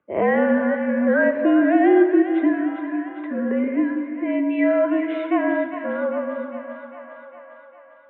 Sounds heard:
female singing, human voice, singing